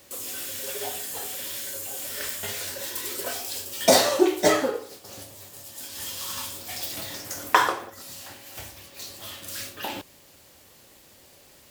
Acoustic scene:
restroom